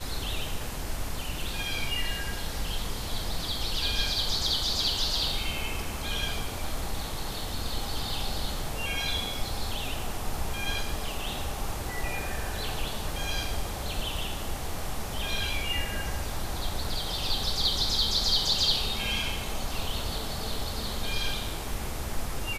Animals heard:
Blue Jay, Ovenbird, Red-eyed Vireo, Wood Thrush